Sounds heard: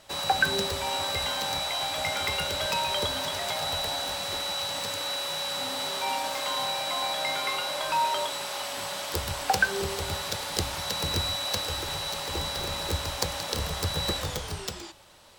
keyboard typing, phone ringing, vacuum cleaner